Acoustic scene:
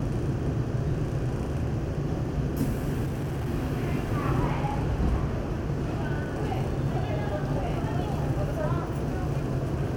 subway